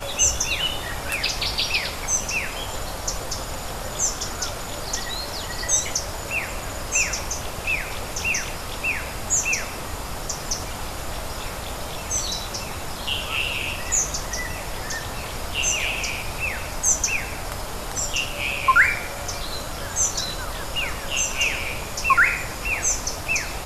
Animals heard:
Black-backed Puffback, Collared Sunbird, Slate-colored Boubou